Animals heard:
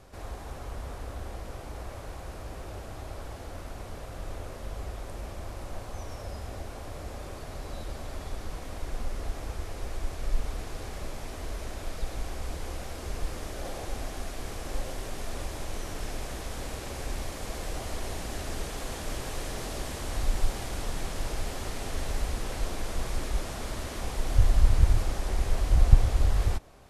Common Yellowthroat, Red-winged Blackbird